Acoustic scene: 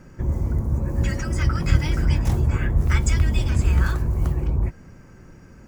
car